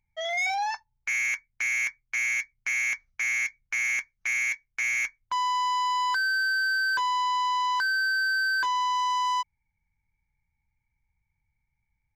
This is a recording of one of those annoying multi-toned car alarms.